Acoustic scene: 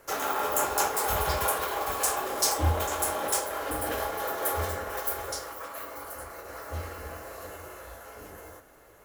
restroom